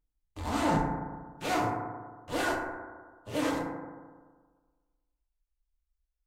Closing Laptop Case
computer, computer-bag, zip, laptop, laptop-zip